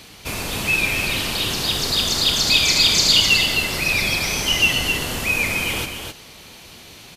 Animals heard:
American Robin, Black-throated Blue Warbler, Ovenbird